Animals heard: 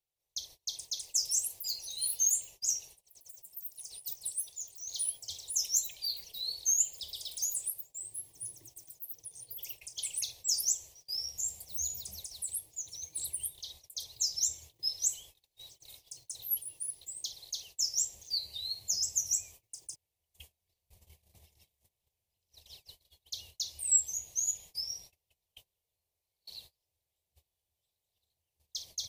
Amethyst Sunbird